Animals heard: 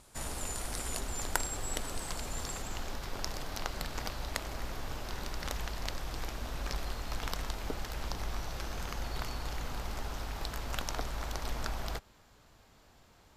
Black-throated Green Warbler, Golden-crowned Kinglet, Ovenbird